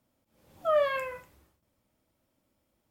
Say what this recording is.
20) Kitty cry
foley for my final assignment, an attempt at a cat crying
foley, meow, cat, cry, kitty